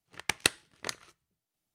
Tacker sound
A tacker in an office